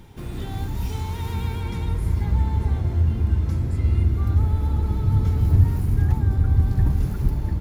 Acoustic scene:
car